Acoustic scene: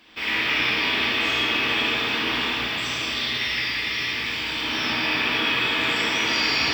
park